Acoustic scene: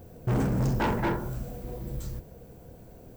elevator